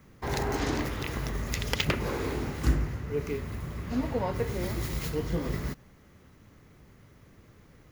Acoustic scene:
street